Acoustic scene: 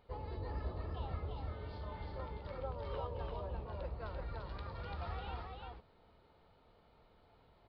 residential area